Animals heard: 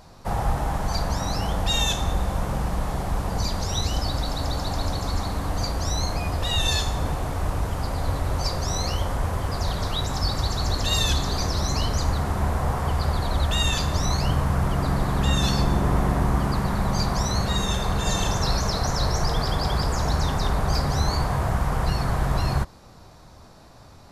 American Goldfinch, Blue Jay